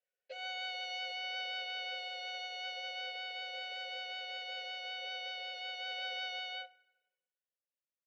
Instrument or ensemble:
violin